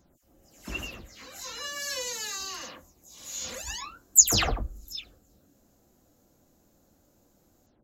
Opening and closing door